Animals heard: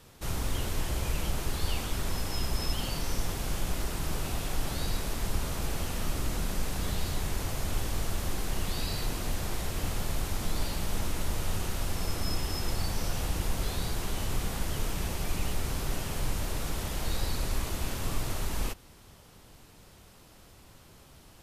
Black-throated Green Warbler, Hermit Thrush, Scarlet Tanager